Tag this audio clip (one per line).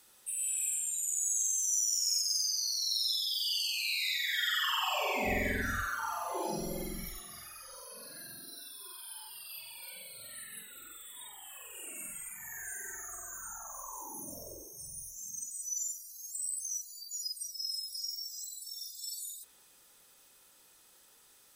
ambiance
ambience
ambient
atmosphere
background
bitmaps-and-waves
image-to-sound
rose-garden
sci-fi
soundscape